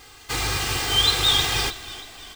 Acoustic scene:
park